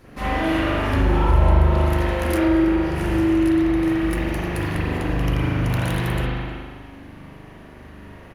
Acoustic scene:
restaurant